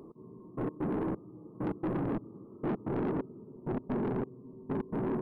Deep Ambience
I suppose you could say this is a bit science-fictiony. Kinda like background noise if you were alone in an abandoned space station or starship with the sound of machines and whatnot around you.
And as an added bonus, it is a perfect loop.
Recorded with a Yescom Pro Studio Condenser Microphone using my own voice.
Used Audacity for editing.
- A Proud Australian
deep, sci-fi, ambience, dark, atmosphere